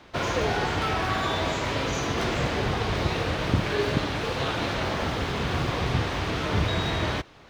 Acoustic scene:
subway station